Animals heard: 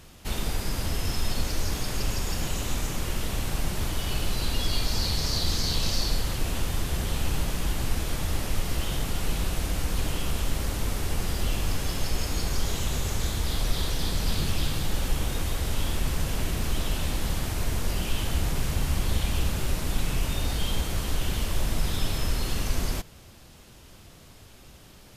Black-throated Green Warbler, Blackburnian Warbler, Hermit Thrush, Ovenbird, Red-eyed Vireo, Winter Wren